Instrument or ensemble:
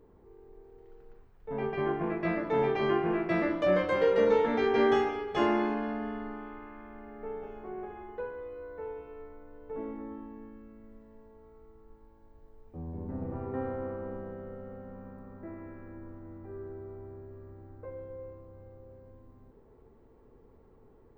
solo piano